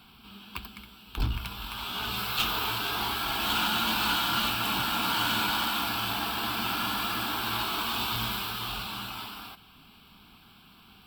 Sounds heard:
door open close, keyboard typing, vacuum cleaner